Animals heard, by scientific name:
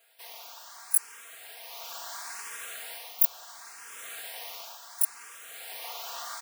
Pholidoptera griseoaptera